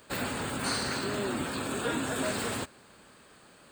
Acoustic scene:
park